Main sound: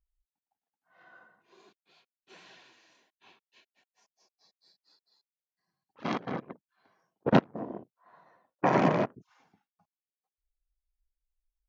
sniff